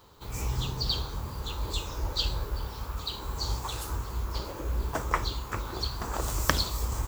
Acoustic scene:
park